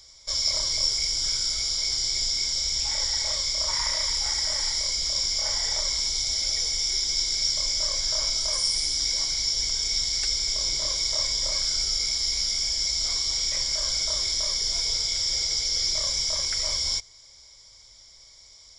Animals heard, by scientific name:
Boana albopunctata, Boana lundii